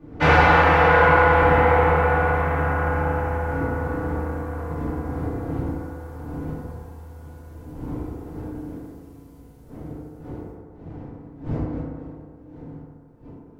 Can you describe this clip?
China End
This is a single gong hit meant to be used in conjunction with my Chinese percussion sample "China_Loop." Enjoy!
Loop, Chinese, Asia, Drums, Percussion, Eastern, China, Gong